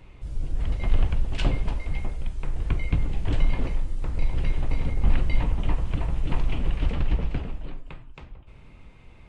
Small Earthquake Indoors Sound Effect
It was basically recorded by me, shaking my table and then applying a lower pitch and more bass to it. I'm quite happy with the result.